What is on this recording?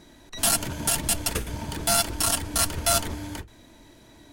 Cashier,Receipt,Servo
Servo from a cafe cashier machine
Recorded with an h4
cashier, servo